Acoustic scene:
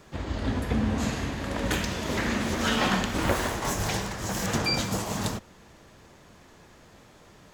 elevator